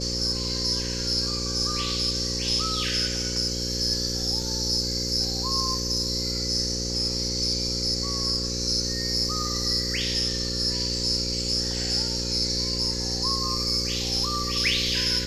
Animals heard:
Black-faced Antthrush, Dusky-throated Antshrike, Hauxwell's Thrush, Screaming Piha, Wing-barred Piprites, unidentified bird